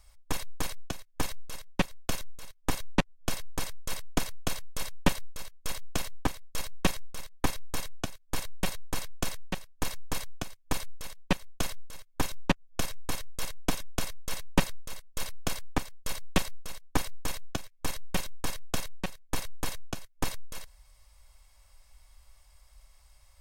Audio 19Patt 13 100 bpm19
The sound chip of the HR 16 has a LOT of pins. A ribbon cable out to a connection box allows an enormous number of amazing possibilities. These sounds are all coming directly out of the Alesis, with no processing. I made 20 of these using pattern 13, a pattern I'd programmed a long time ago. But I could have made 200.. there's so many permutations.
Alesis, circuitbent, glitch, percussive